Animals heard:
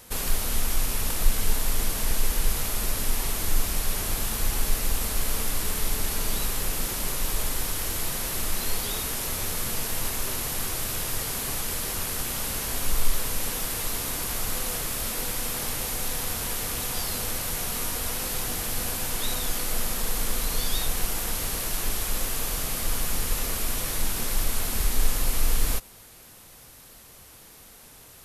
Hawaii Amakihi